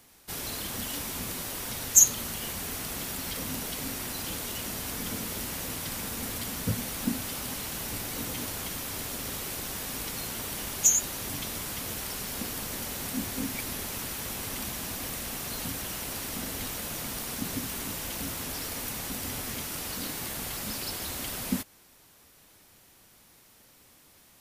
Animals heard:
Speckle-fronted Weaver